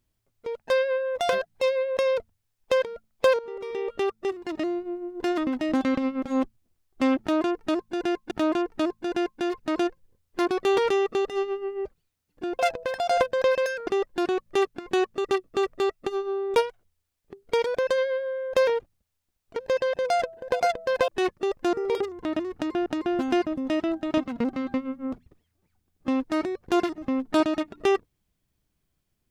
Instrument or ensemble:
acoustic guitar